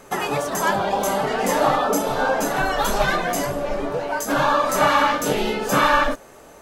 Public singing in China
This is a song sung by a group of (old) people in a park in Kunming, China. Recorded with Sony PCM-D50
china, community, song